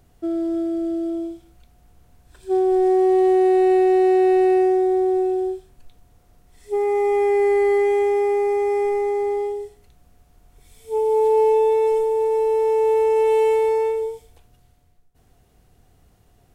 Scale by Duduk - Armenian double-reed wind instrument
Recorder: Zoom H4n Sp Digital Handy Recorder
Studio NICS - UNICAMP
escala, armenia, duduk, double-reed